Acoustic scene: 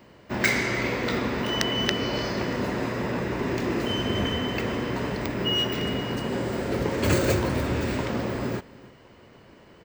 subway station